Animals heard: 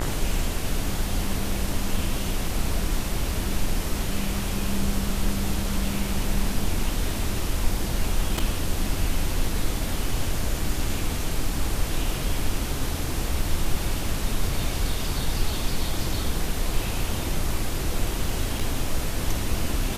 Ovenbird